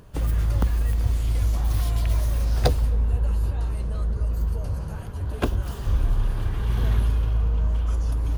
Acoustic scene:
car